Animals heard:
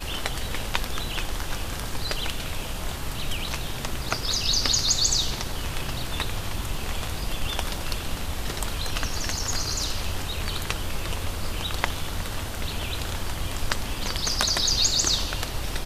Chestnut-sided Warbler, Red-eyed Vireo